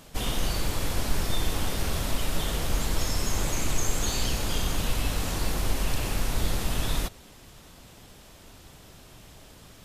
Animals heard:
Black-and-white Warbler, Red-eyed Vireo